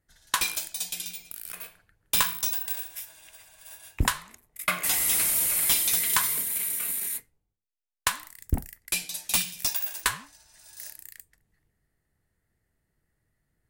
String Mouse
mouse, string, toy